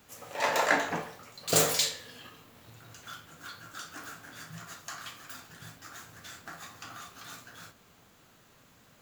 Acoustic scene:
restroom